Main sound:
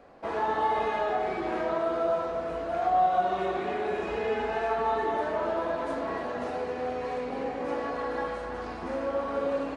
singing